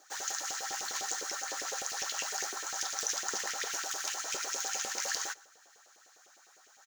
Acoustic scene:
restroom